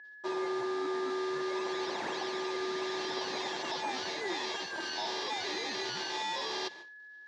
Radio Glitch SFX
8-Bit, broken, C64, distort, error, Glitch, Lo-Fi, machine, program, radio, robot